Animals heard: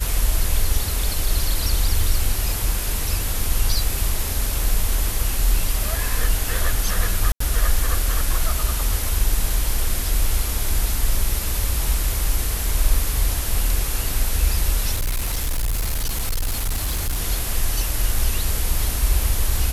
Erckel's Francolin, Hawaii Amakihi, House Finch